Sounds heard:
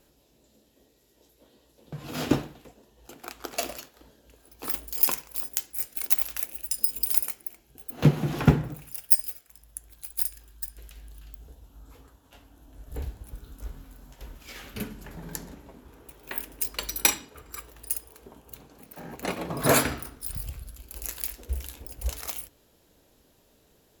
keychain, wardrobe drawer open close, window open close